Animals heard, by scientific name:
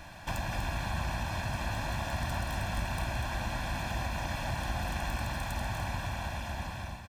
Platypedia putnami